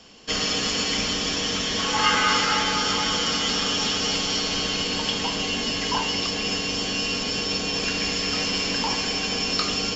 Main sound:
pump